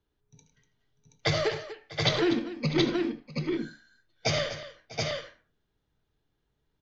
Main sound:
cough